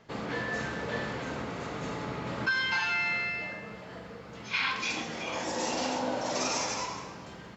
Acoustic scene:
elevator